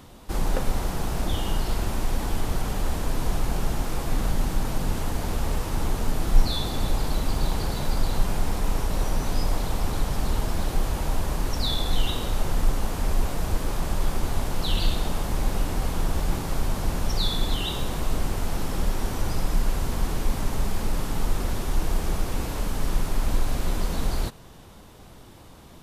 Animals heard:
Black-throated Green Warbler, Blue-headed Vireo, Ovenbird